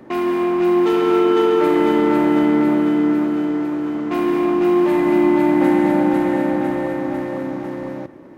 Pitched Bell 02
2, bell, iris, low, pitched, sampled, slow